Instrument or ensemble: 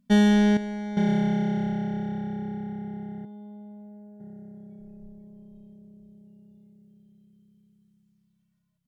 harpsichord